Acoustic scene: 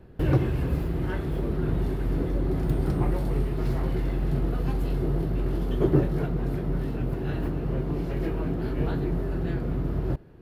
subway